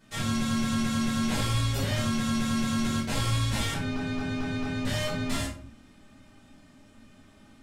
laftspunk-135bpm
I sampled a wood saw in my shed with a tuberstax platinum mic and a 90s Sony DAT. I then took the saw sample into my audio den and layered it with some samples of a Rolls Royce Phantom skidding outside Tesco. I pitched it all up, chopped it into 26 pieces and created a masterpiece!
filtered, funky, house